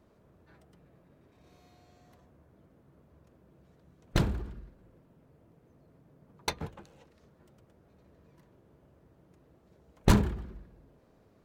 Clip featuring a Mercedes-Benz 190E-16V trunk being opened and closed. Recorded with a Rode NTG2 1 foot away from the tail light, straight back.